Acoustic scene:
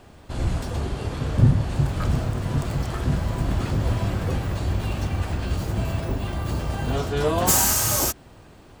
bus